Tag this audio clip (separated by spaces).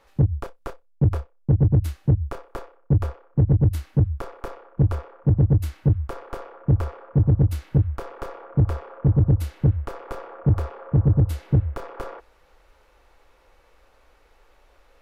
produccion techno dance house sintetizador loop experimental